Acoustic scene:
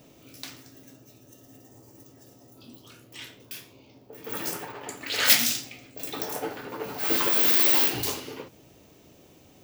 restroom